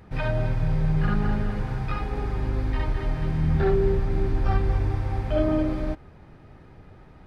sci-fi8
ambience, drone, electronic, future, fx, hover, impulsion, machine, sci-fi, sound-design, spaceship